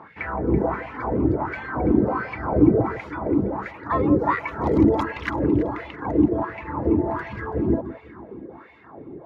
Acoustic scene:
car